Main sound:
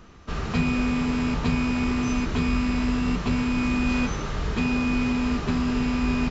slide rail